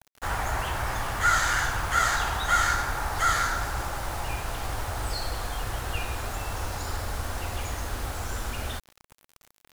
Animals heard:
American Crow, Gray Catbird